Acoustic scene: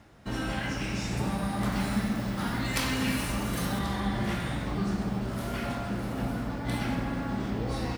cafe